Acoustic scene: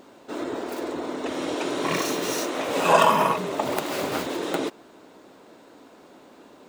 car